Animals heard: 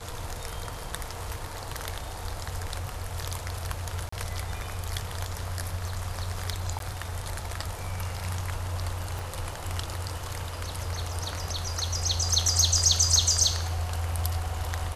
Ovenbird, Wood Thrush